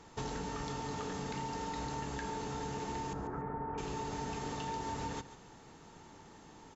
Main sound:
pump